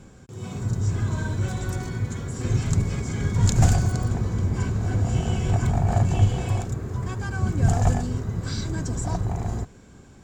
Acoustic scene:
car